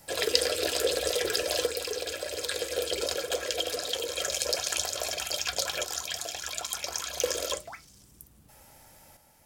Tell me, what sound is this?
Huamn-Man-Urinating-Toilet-01
I was recording a bunch of stuff in a bathroom one day and figured I might as well capture this too.
Toilet, Pee, Man, Male, Urinate, Bathroom, Human